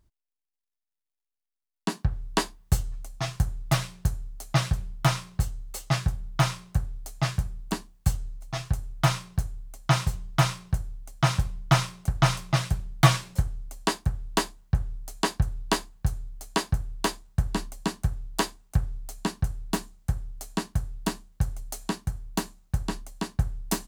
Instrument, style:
drum kit, latin